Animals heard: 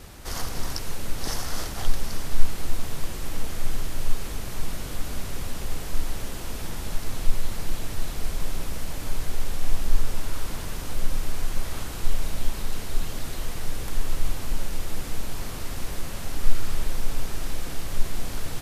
Ovenbird